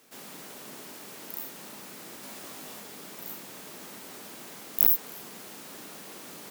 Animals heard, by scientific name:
Isophya clara